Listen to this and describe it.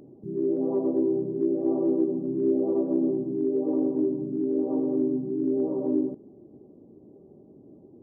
Vocal Synth Loop
Created with vocal sample, into simpler, created with fades and start point and playing two cords, i believe c minor and c major, i wouldn't know any better..
enjoy the loop
Vocal, cmajor, cminor, dance, ears, easy, electronic, fun, loop, loopage, loopmusic, loops, noise, piano, sample, simpler, snyth, sound, trance, vibe